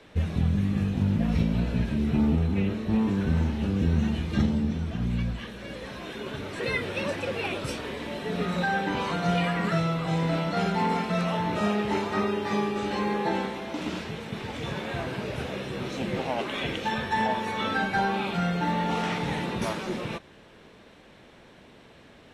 day of strzalkowo sound trest before key performance270610
27.06.2010: the Day of Strzalkowo village (village in Wielkopolska region in Poland). I was there because I conduct the ethnographic-journalist research about cultural activity for Ministerstwo Kultury i Dziedzictwa Narodowego (Polish Ministry of Culture and National Heritage). the Day of Strzalkowo is an annual fair but this year it was connected with two anniversaries (anniv. of local collective bank and local self-government).
the sound test before the key performance of famous Polish singer Maryla Rodowicz.